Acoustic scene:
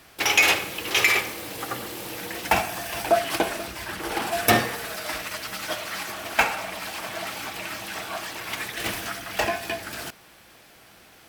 kitchen